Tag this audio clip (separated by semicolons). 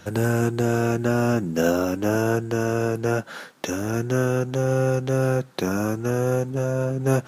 song; music-box; musical; meloday; dream; chorus